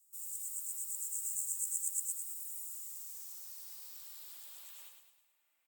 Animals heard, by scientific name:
Poecilimon chopardi